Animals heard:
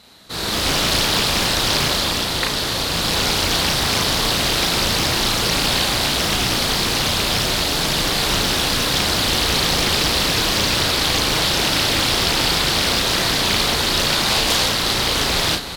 Red-eyed Vireo